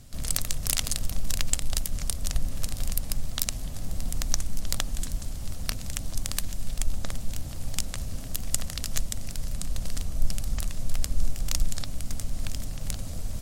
Small Bonfire
Field recording of a mild bonfire about 4' in diameter. Edited to loop.
burn, burning, crackle, fire, fireplace, flame, wood